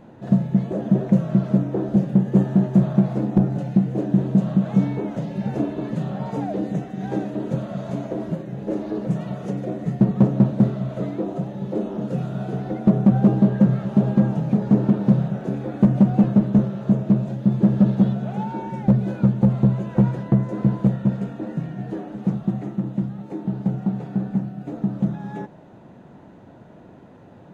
Sudan soufi chant & dance in Omdurman
Mono. Recorded with basic Uher tape-recorder, in Sudan (by this time, in 1997).
Close to Khartoum, Omdurman. Every Friday, sufi are singing and dancing in large circles.
Omdurman, sufi, chant, Sudan, religious, religion